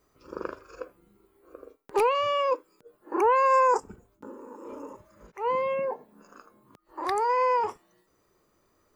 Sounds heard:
meow, purr, cat, domestic animals and pets, animal